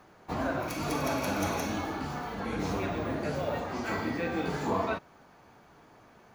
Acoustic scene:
crowded indoor